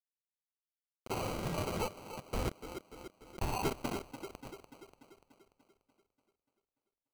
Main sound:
cough